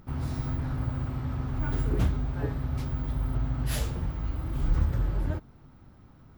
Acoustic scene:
bus